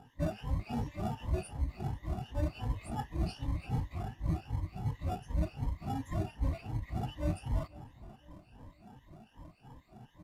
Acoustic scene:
subway